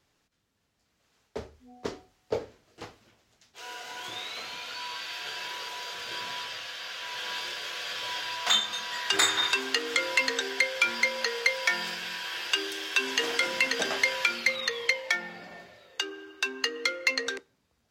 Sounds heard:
footsteps, phone ringing, vacuum cleaner